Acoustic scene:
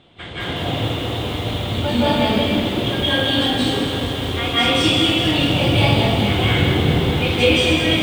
subway